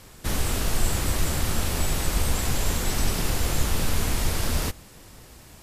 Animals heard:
Golden-crowned Kinglet